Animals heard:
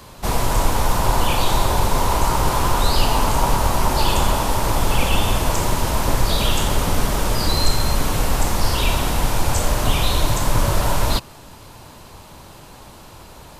Broad-winged Hawk, Red-eyed Vireo